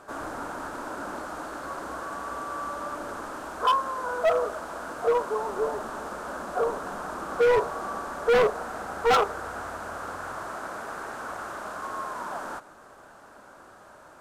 Distant Foxhunt
A stereo field-recording of a foxhunt conducted on foot in the distant hills on a windy day.The hound that you hear was separated from the pack. Rode NT-4 > FEL battery pre-amp > Zoom H2 line in.
barking, dog, dogs, field-recording, fox, foxhunt, hound, hounds, hunt, hunting, pack, xy